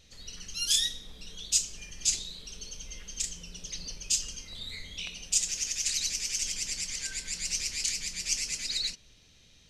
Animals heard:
Hawaii Akepa, Iiwi, Red-billed Leiothrix, Warbling White-eye